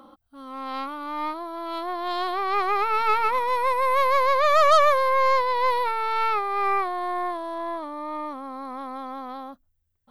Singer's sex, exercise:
female, scales